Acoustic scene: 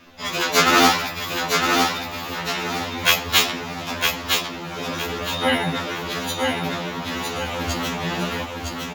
restaurant